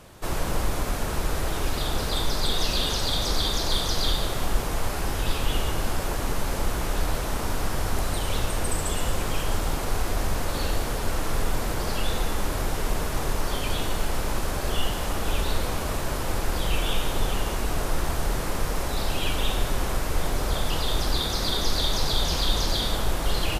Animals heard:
Ovenbird, Red-eyed Vireo